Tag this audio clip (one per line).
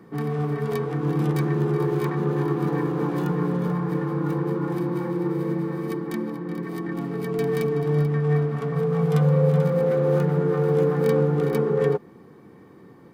ambient
pad